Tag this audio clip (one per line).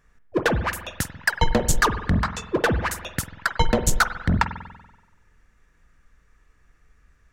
beat
bmp
110
loop
glitch
loopable
light
electronica